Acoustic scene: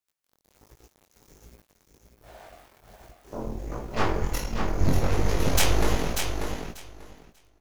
elevator